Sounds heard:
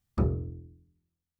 bowed string instrument, musical instrument, music